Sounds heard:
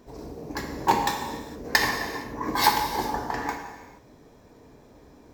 cutlery dishes